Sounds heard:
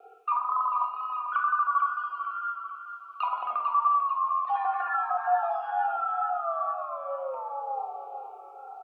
ringtone, telephone, alarm